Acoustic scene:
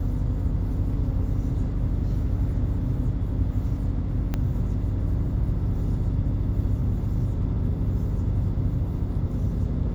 bus